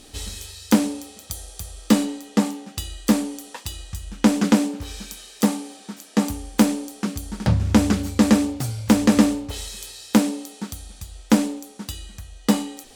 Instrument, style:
drum kit, neworleans